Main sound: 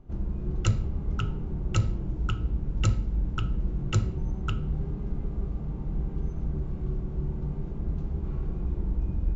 valve